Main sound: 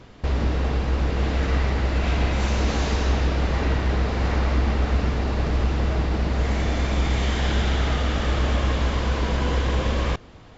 fan